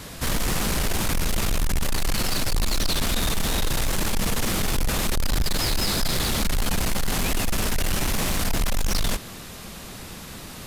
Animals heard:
American Robin, Mountain Chickadee, Yellow-rumped Warbler